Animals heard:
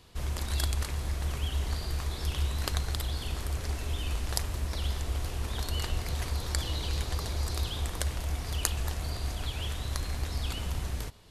Eastern Wood-Pewee, Ovenbird, Red-eyed Vireo